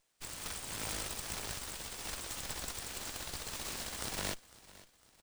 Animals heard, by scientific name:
Tettigonia viridissima